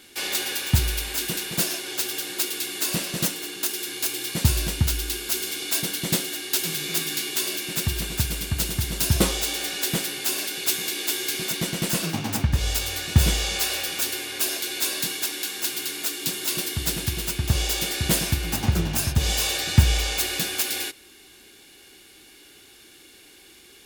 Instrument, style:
drum kit, jazz